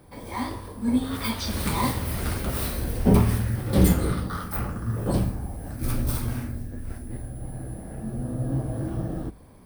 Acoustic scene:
elevator